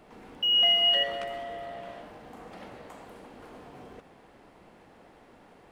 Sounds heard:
subway and metro and underground, rail transport, vehicle